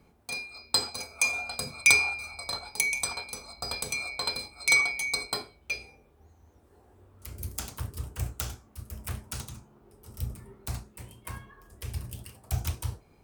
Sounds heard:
cutlery dishes, keyboard typing